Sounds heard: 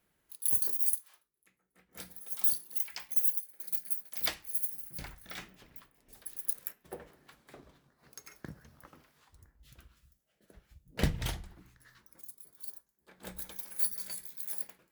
door open close, footsteps, keychain